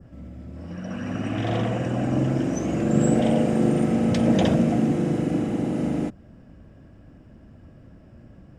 Truck-Diesel 07Dodge Inside
diesel, inside